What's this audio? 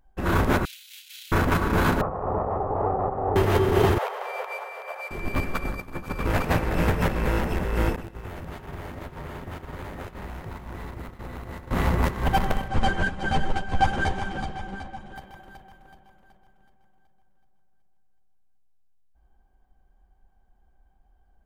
Violent, experimental and distorted bass.
Scale- D# Arabic
Bpm- 120